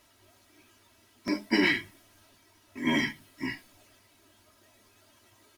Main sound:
throat clearing